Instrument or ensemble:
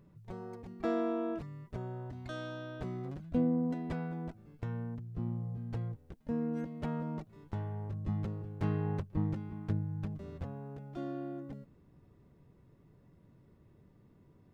acoustic guitar